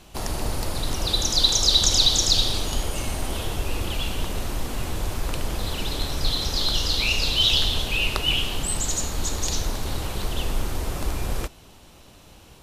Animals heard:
Black-capped Chickadee, Blackburnian Warbler, Ovenbird, Red Squirrel, Red-eyed Vireo, Scarlet Tanager